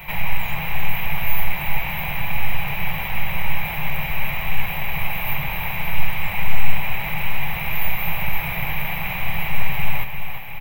PCM Unplugged Microphone Jack Noise Recording
Recording of noise produced by unplugged microphone jack on my computer. Weird whistle sound moving from 6.5 kHz to 15 kHz randomly with pink noise on background. Removed DC part of the sound and normalised with Audacity. Sound was cut to make it loopable.
Please make sure to mention me in credits.